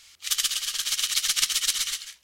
Native Wooden Rain Stick Hit
Homemade Recording
Part of an original native Colombian percussion sampler.
Recorded with a Shure SM57 > Yamaha MG127cx > Mbox > Ableton Live